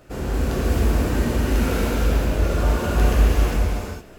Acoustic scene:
subway station